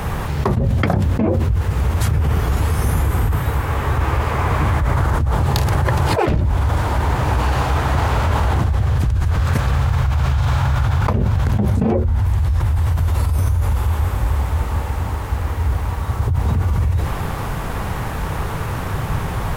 08 Renault duster Trunk close open
Sound of Renault Duster trunk open close
car, close, duster, open, renault, trunk